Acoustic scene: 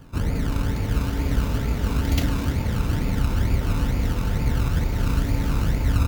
bus